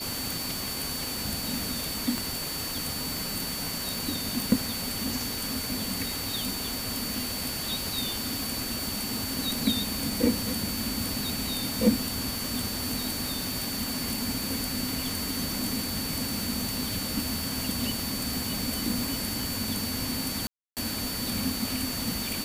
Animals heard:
Red-backed Scrub-Robin